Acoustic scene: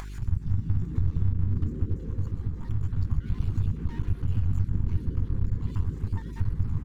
car